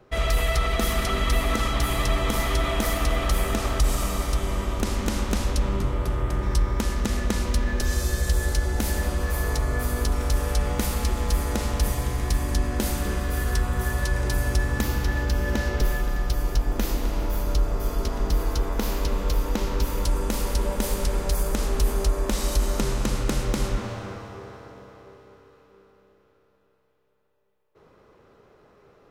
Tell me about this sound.
Made some ambient stuff